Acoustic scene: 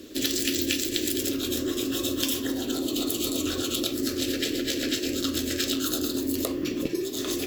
restroom